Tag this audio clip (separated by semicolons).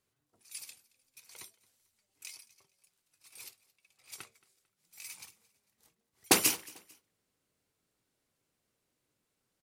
box; case; clang; manipulation; metal; metallic